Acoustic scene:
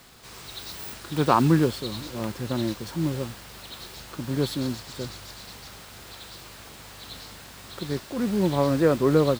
park